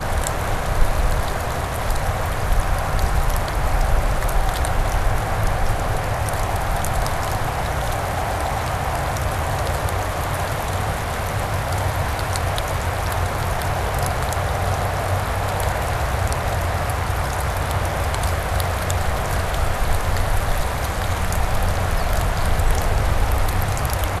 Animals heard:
Black-capped Chickadee